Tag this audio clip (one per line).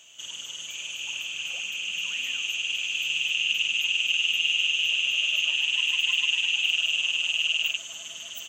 field-recording
nigth-birds
tropical-forest
brasil